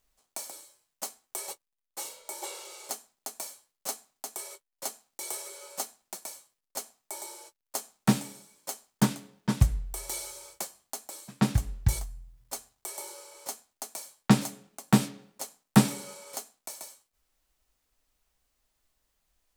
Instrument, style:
drum kit, jazz